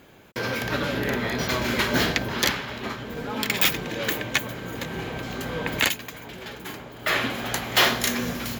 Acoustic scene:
restaurant